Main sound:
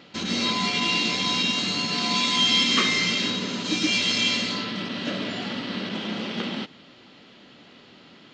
power saw